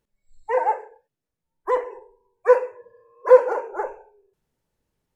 Dog barking in the street
| - Description - |
A dog barks on a street.
animal, bark, street